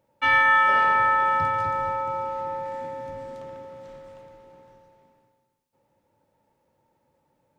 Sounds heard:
church bell, percussion, musical instrument, music, bell